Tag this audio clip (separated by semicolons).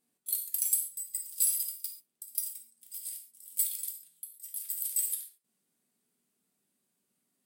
Real; Jingle; Rattle; Sound; Door; Lock; Keys; Foley; Jingling; Key